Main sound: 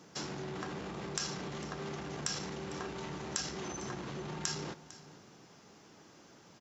valve